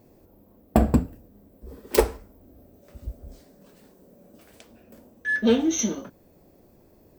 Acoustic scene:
kitchen